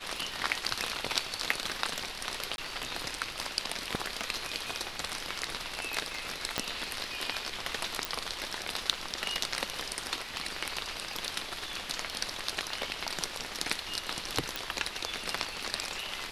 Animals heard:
Apapane, Iiwi, Red-billed Leiothrix